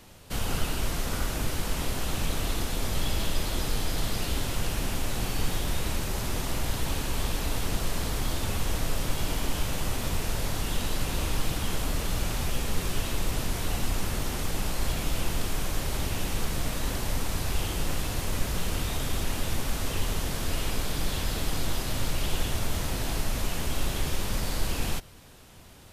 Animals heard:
American Crow, Eastern Wood pewee, Ovenbird, Red-eyed Vireo